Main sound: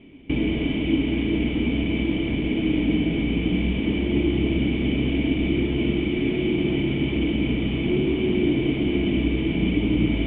fan